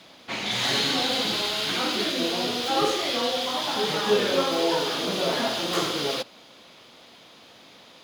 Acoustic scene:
cafe